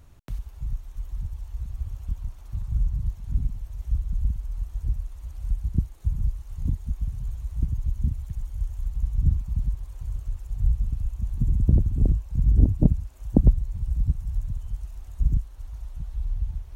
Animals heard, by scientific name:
Omocestus viridulus